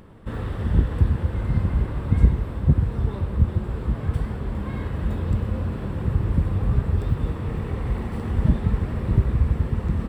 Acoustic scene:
residential area